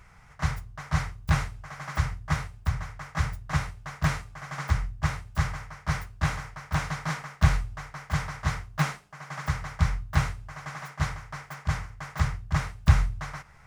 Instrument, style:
drum kit, jazz